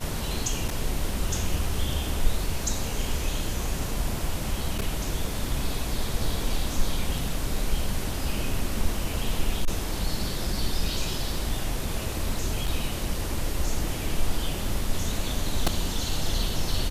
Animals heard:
Black-and-white Warbler, Ovenbird, Red-eyed Vireo